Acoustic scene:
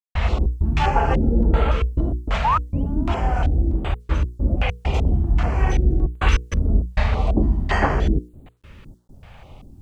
restaurant